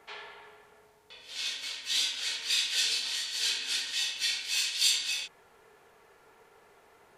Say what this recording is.
Stripping Paint from Metal Sheet
In order to powder coat a rusting, slightly beaten set of metal lockers I found in a skip to use for an art project, I had to deconstruct each section and strip the original paint from every inch of the 17 separate panels.
This laborious process took around 6 months, but meant a significantly cheaper quote to finish the lockers in a new, uniform colour.